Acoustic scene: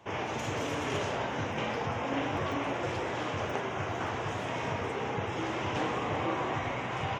subway station